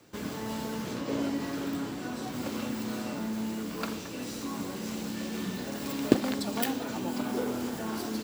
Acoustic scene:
cafe